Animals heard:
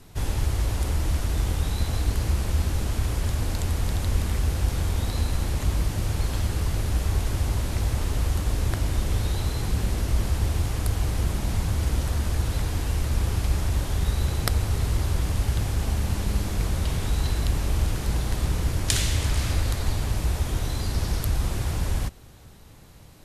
American Goldfinch, Eastern Wood-Pewee